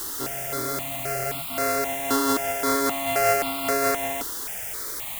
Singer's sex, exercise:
male, long tones